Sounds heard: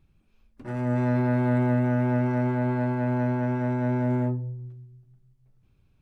bowed string instrument, musical instrument, music